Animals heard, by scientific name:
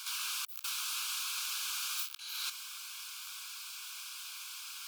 Poecilimon gracilis